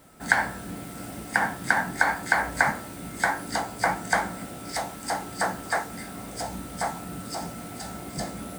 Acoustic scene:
kitchen